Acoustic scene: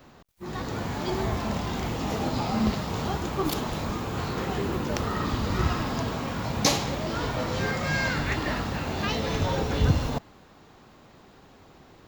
residential area